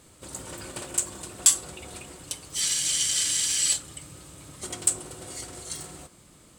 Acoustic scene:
kitchen